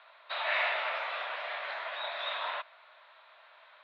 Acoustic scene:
residential area